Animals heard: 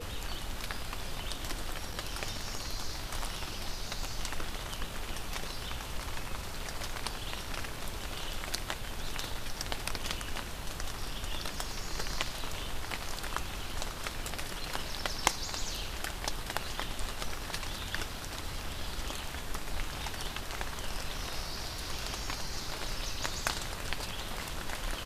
Chestnut-sided Warbler, Red-eyed Vireo